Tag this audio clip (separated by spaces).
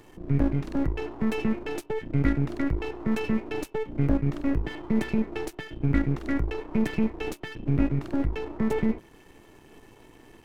audio-library background-music download-background-music download-free-music download-music electronic-music free-music free-music-download free-music-to-use free-vlogging-music loops music music-for-videos music-for-vlog music-loops prism sbt syntheticbiocybertechnology vlog vlogger-music vlogging-music vlog-music